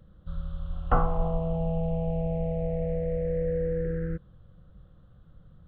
juskiddink Tuning a Roland Oetter acoustic guitar endtitles-rwrk
remix of "Tuning a Roland Oetter acoustic guitar" added by juskiddink (see remix link above)
slow down, filter, lfo phaser, compression
abstract, backgroung, cinematic, electro, elettroacoustic, film, filter, guitar, illbient, movie, post-rock, processing, remix, rock, score, soundesign, soundtrack, space